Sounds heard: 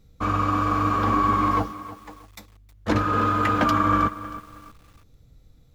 coffee machine